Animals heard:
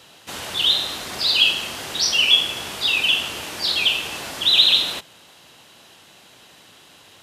Red-eyed Vireo